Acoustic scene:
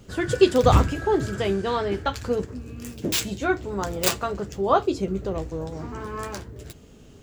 cafe